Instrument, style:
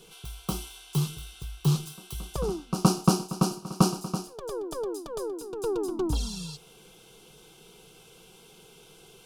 drum kit, latin